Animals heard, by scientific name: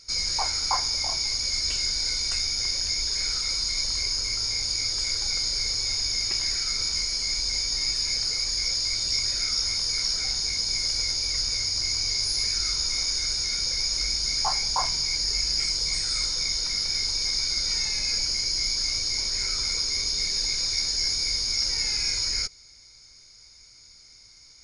Boana lundii, Physalaemus marmoratus